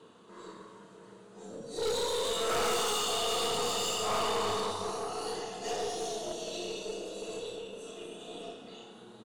Ghastly Groan
I turned a corny "grr" into this.